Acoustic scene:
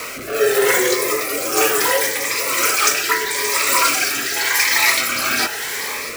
kitchen